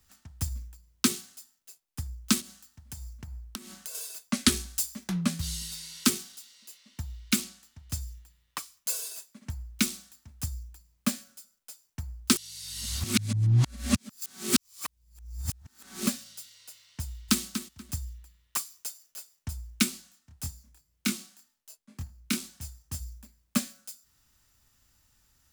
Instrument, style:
drum kit, soul